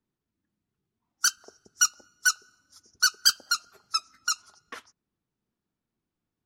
Mouse squeak
Used a dog toy and amplified its squeak with GarageBand to make it sound like a sort of mouse.